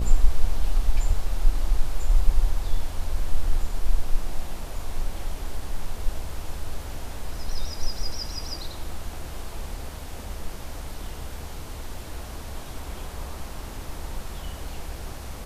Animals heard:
Blue-headed Vireo, Yellow-rumped Warbler